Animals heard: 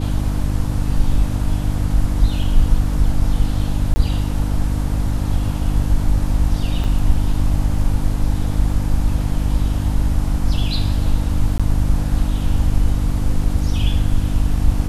Red-eyed Vireo